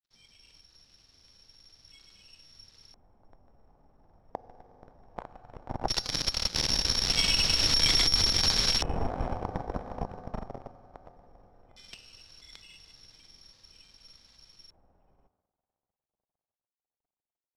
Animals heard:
American Robin, Black-throated Green Warbler, Red-eyed Vireo, Unknown